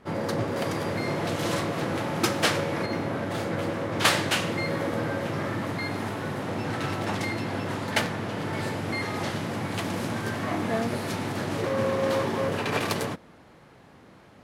Cash register beeping, radio on the background, seller thanking.